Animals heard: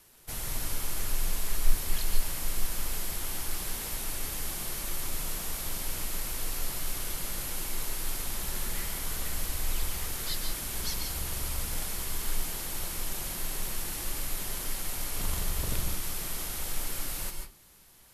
Erckel's Francolin, Hawaii Amakihi, House Finch